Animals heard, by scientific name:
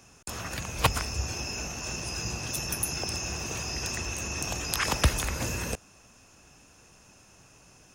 Hapithus saltator